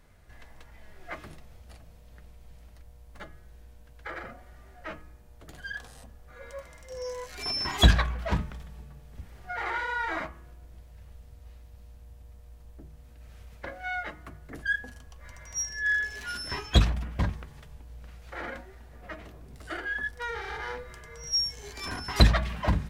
swinging door in tight space +light electric hum
hinge, swinging